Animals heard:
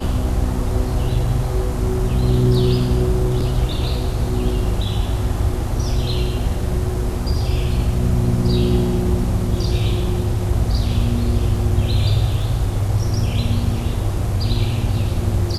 Red-eyed Vireo